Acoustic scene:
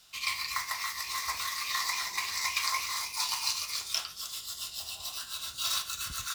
restroom